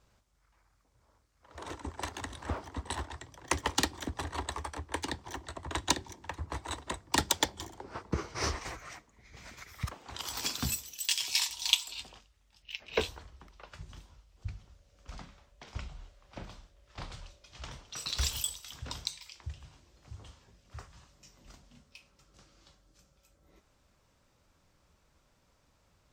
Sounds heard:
footsteps, keyboard typing, keychain